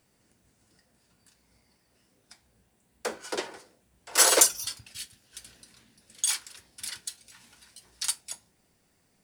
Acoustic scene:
kitchen